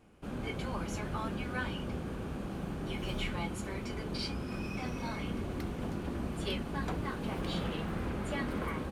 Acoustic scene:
subway